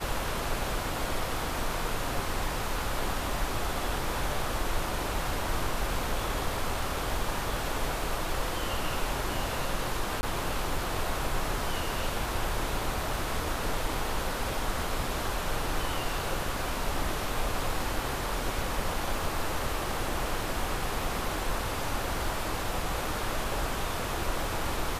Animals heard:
Blue Jay